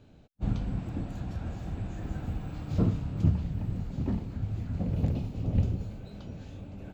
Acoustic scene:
bus